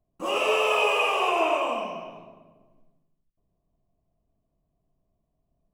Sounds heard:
screaming, yell, human voice, shout